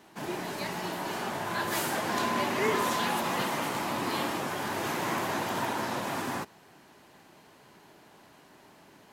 The sounds of a residential street in Brooklyn, NY after a rain shower.